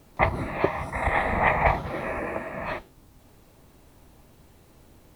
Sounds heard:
writing, domestic sounds and home sounds